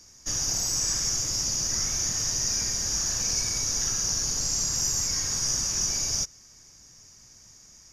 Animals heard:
Hauxwell's Thrush, unidentified bird